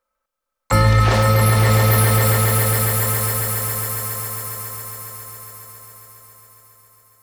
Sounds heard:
bell